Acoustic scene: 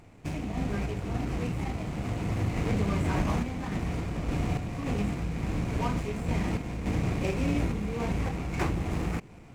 subway